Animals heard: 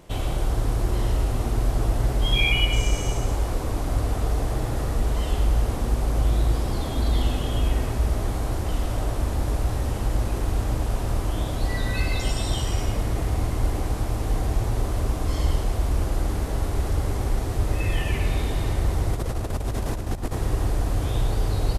Veery, Wood Thrush